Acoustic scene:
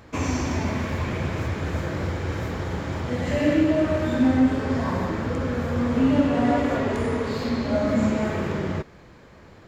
subway station